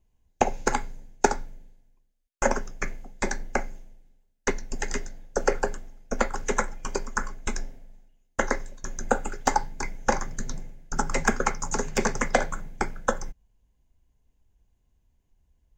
Just recorded with my M-Audio Microtrack a friend typing a mail with its MacBook Pro via Skype.
laptop, send, sent, apple, typing, mail, keyboard